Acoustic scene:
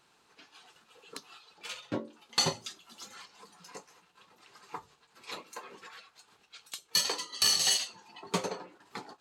kitchen